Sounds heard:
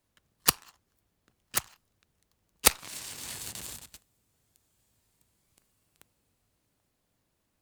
fire